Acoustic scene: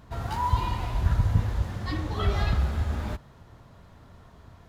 residential area